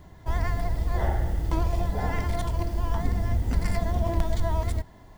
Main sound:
mosquito